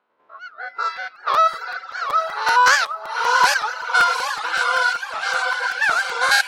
Geese at a small german lake
Geese quacking at a small german lake. Recorded from a distance.